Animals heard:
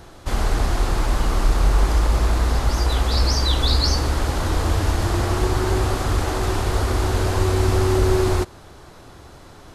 Common Yellowthroat